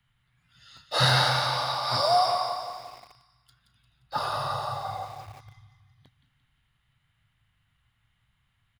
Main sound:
sigh